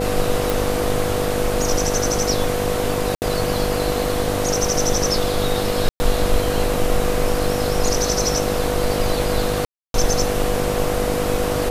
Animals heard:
Mountain Chickadee